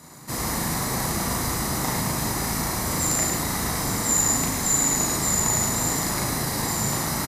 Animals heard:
Brown Creeper